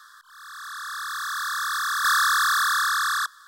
Longer noise.
MAY GET LOUD.
freaky, sci-fi, future